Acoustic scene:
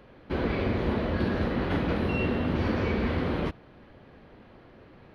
subway station